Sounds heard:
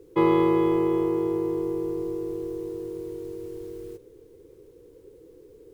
strum, guitar, plucked string instrument, musical instrument, music